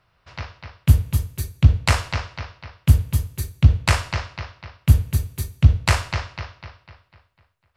SnS Drums
The drums accompaniment for Soundswaves and Sureality. Created using Mixcraft Pro Studio 7.